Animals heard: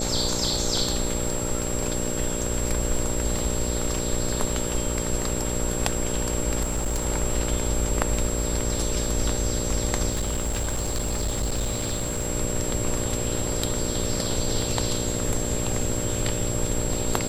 Blackburnian Warbler, Ovenbird, Red-eyed Vireo